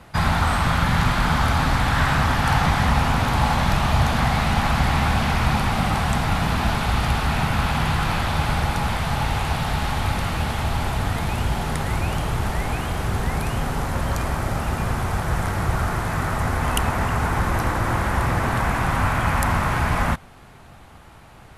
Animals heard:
American Robin, Northern Cardinal, Song Sparrow